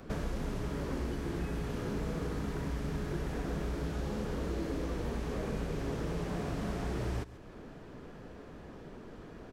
Calle desde terraza
Ambiente de calle tomado desde una terraza en el centro de la Ciudad
street, ciudad, ambiente, field-recording, city, ambience, trafico, traffic, calle